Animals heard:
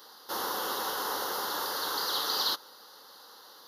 Ovenbird